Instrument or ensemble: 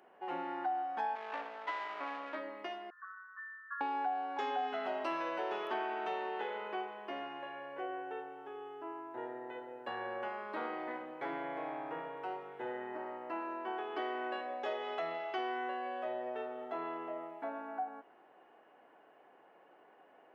solo piano